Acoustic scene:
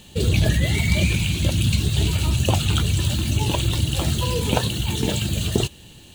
park